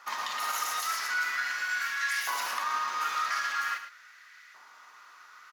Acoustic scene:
restaurant